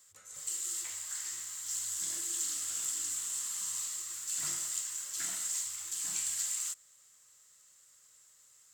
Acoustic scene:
restroom